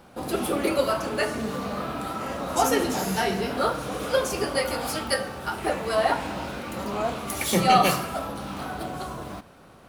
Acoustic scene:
cafe